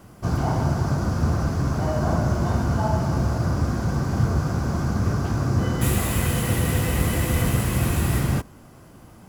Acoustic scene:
subway